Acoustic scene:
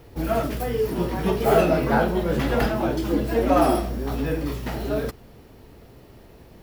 crowded indoor